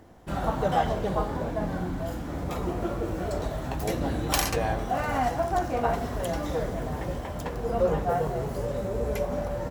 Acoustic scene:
restaurant